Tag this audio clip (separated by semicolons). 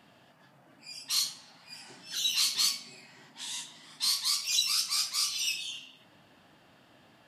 Parrot; Lorikeet; Food-Fight; Parrots; Birds; Sunflower-Seeds; Rainbow-Lorikeet; Rainbow; Australian; Food; Shrill; Shrilling; Australia; Chirping; Fight; Bird; Chirp; Seeds; Lorikeets; Tweet; Winged; Tweeting; Wings; Eating